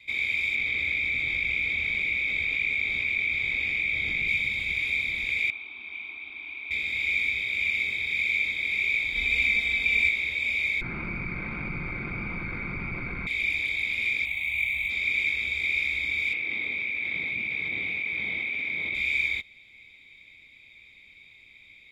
sherman 29aug2009tr06
ambient, california, sherman-island